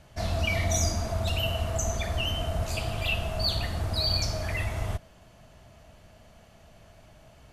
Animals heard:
Gray Catbird, Ovenbird